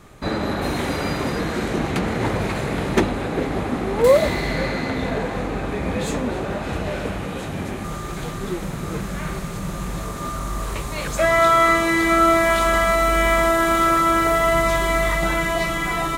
City of Paris, Commuter Train, from outside and inside.